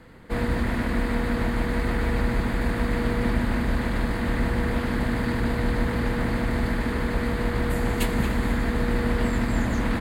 Train arriving Pitlochry
Another of those train arriving and departing recordings, done on Pitlochry station, where I never arrived with the train. Great secondhand bookstore on the platform.Soundman OKM microphones, A3 adapter into R-09HR recorder.
binaural, field-recording, pitlochry, scotland, station, train